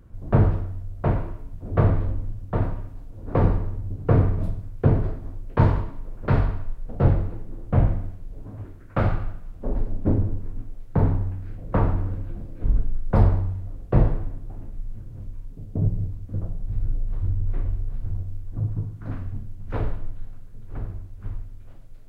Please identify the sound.
Binaural field-recording of my upstairs neighbors stomping from early in the morning until late in the afternoon. The recording is made in the bathroom, so, you can hear an interesting reverb and resonances.
binaural, stomp, neighbors, field-recording